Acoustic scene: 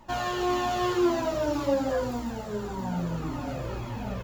cafe